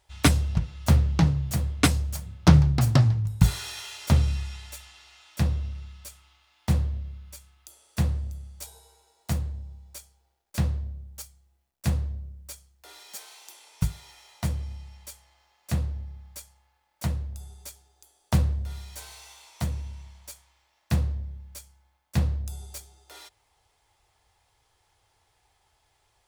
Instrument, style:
drum kit, rock